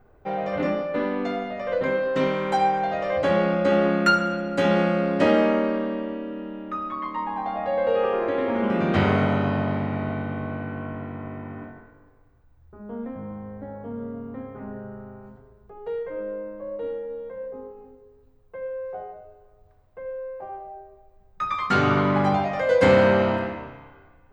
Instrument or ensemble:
solo piano